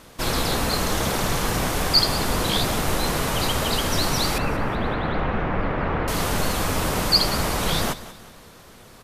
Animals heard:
Dusky Flycatcher, Fox Sparrow